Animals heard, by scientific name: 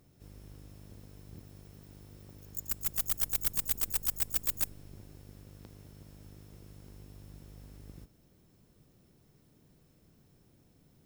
Pholidoptera macedonica